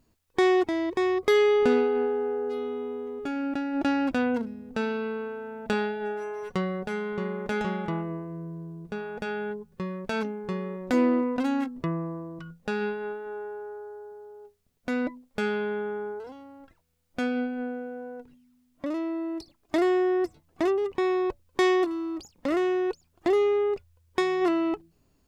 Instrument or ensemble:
acoustic guitar